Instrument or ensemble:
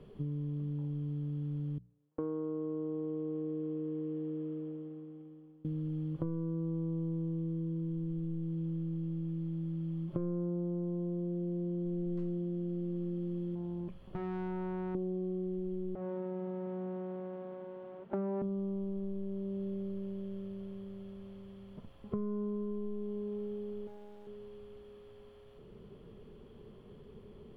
electric guitar